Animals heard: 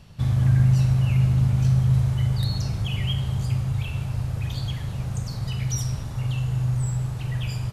Gray Catbird